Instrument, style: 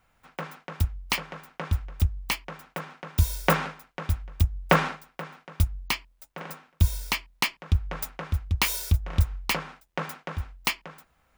drum kit, funk